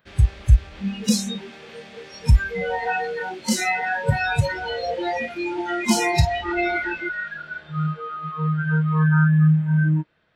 Calm background Music
Background music for a calm section in a game or movie